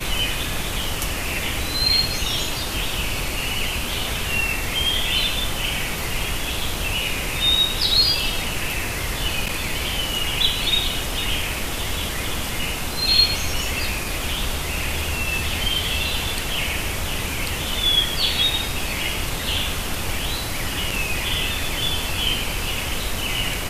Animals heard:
American Robin, Hermit Thrush